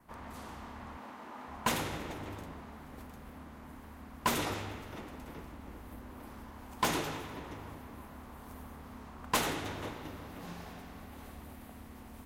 SonicPostcard WB Fatma
Here's the SonicPostcard from Fatma, all sounds recorded and composition made by Celine from Wispelbergschool Ghent Fatma